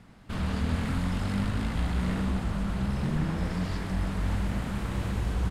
Audio de deriva sonora 4 cuadras desde av rivadavia hacia avellaneda.